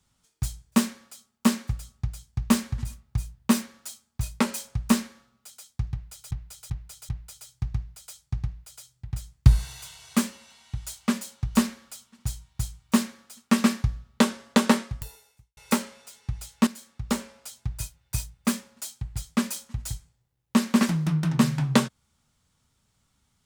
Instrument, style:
drum kit, rock